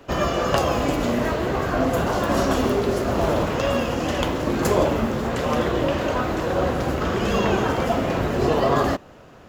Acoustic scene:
crowded indoor